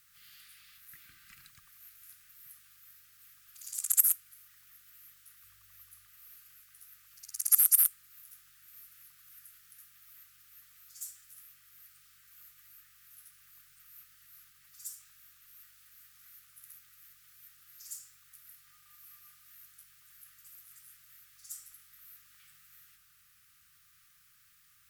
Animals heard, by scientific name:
Albarracinia zapaterii